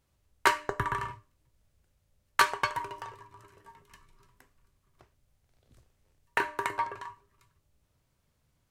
Rolling Can Sound 1
Rolling Can Sound. I Used AT2020 microphone.
can, rolling, tin